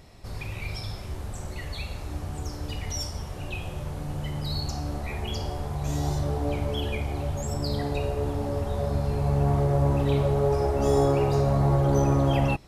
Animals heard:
Gray Catbird, Ovenbird